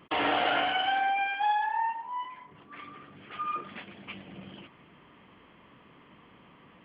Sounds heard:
squeak